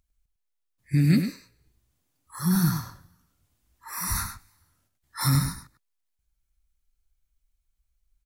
Sounds recorded for a personal project. I recorded myself being curiously surprised and shifted the pitch to a more female voice range.